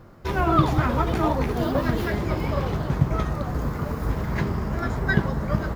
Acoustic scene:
residential area